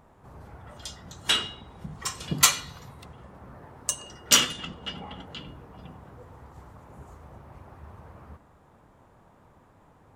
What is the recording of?
FOLEY Ext Gate Metal 001
This is a metal latch on a gate, which I'm opening, and it closes automatically with a spring. Nice latch sounds. Night exterior.
Recorded with: Sanken CS-1e, Fostex FR2Le
close, gate, hinge, latch, metal, open